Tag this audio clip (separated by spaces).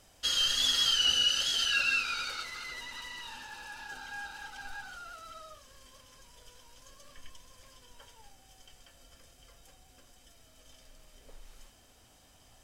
gas hob kitchen steam